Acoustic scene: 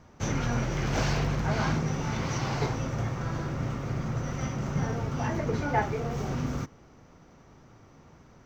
bus